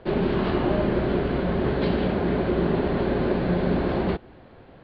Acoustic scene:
subway